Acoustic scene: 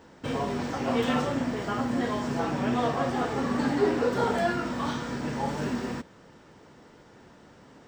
cafe